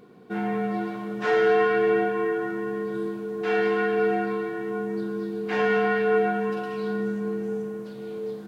I recorded this sound at 12 o'clock on the dot in front of a church in a smaller part of town.